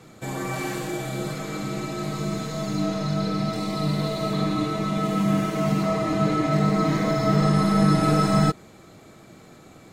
A dark, glitchy ambient soundscape made in FL Studio.